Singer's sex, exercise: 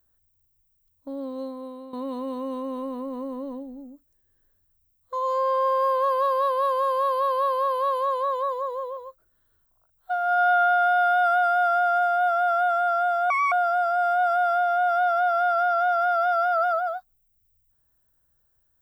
female, long tones